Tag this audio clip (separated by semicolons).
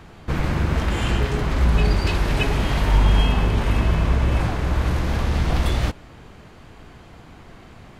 America; busy; intersection; medium; pedestrians; Peru; South; traffic